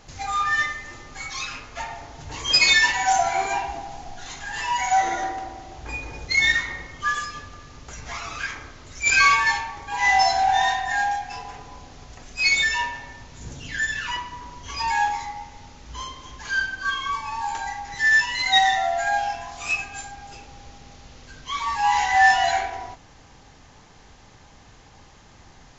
This is the second of two improvisations created by recording the strange sounds caused by the reverberation of the bird cage bars while cleaning it.